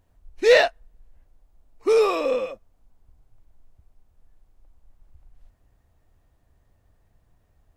Kung Fu Scream
A friend mimics a Kung Fu fighter
Sony PCM D100
2018
Arts, Fu, Kung, Man, Martial